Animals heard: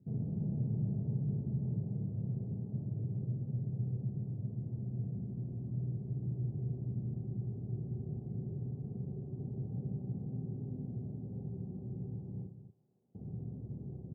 Common Yellowthroat, Downy Woodpecker